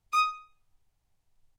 violin spiccato D#5
spiccato, violin